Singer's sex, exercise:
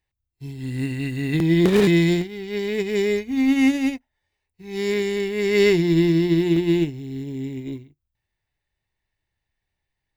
male, arpeggios